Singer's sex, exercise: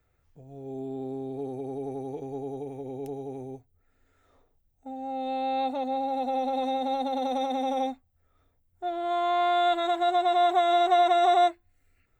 male, long tones